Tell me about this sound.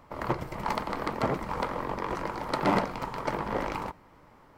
A plastic salad spinner.
spin, whirl, twist